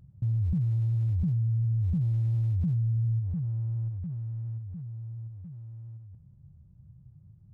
Tfdbk-009-bass
A pleasant and interesting bass sound. Might even be musically usefull...
Created with a feedback loop in Ableton Live.
The pack description contains the explanation of how the sounds where created.
bass, distortion, Frequency-shifter, rhythmic, beep, bleep, feedback, pitch-tracking